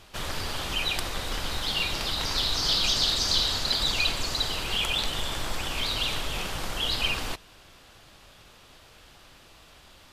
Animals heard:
Ovenbird, Red-eyed Vireo, Scarlet Tanager